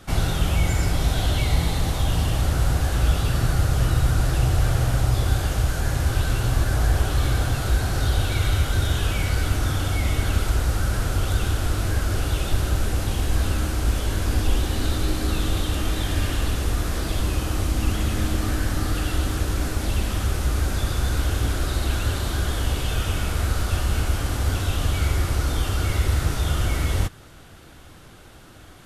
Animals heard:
American Crow, Black-capped Chickadee, Northern Cardinal, Veery